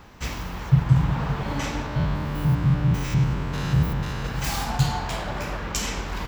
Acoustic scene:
cafe